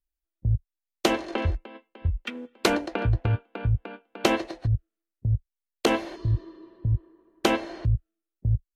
This loop was created with propellerhead reason.
Delay, Drums, Dub, Organ, Loop, Bass, Skank